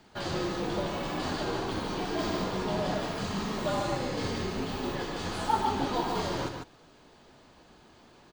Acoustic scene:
cafe